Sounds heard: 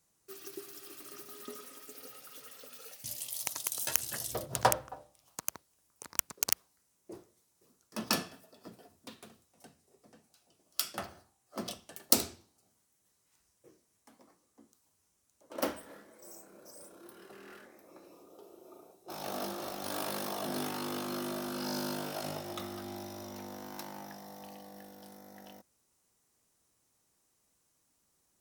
coffee machine, footsteps, running water